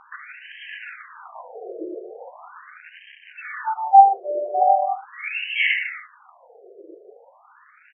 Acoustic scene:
elevator